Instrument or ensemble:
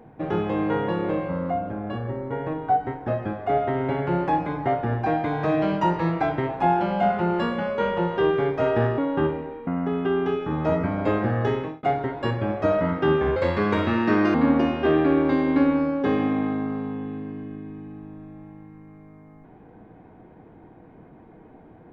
solo piano